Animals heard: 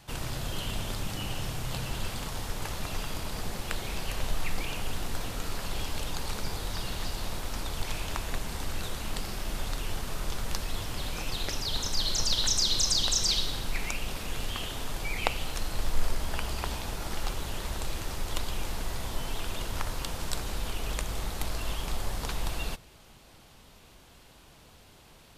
Ovenbird, Scarlet Tanager